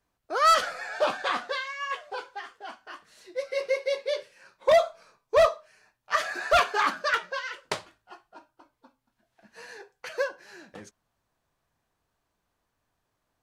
maniac joker evil crazy stupid dumb man laugh laughter CLIPPED
laugh, crazy, dumb, evil, joker, laughter, man, maniac, clipped, stupid